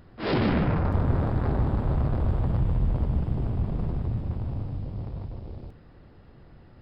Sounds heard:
explosion